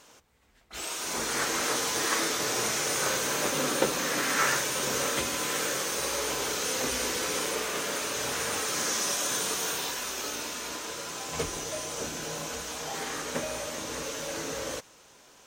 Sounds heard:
bell ringing, vacuum cleaner